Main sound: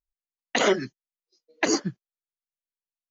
cough